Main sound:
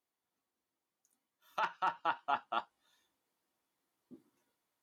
laughter